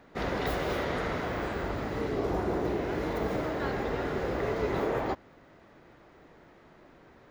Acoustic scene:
crowded indoor